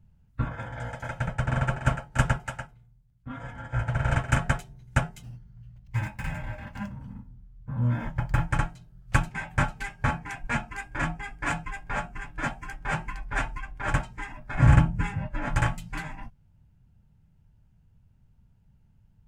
Metal bed spring recorded from below the bed with Neumann RSM191, decoded.
Neumann, RSM191, Spring, Metal, Bed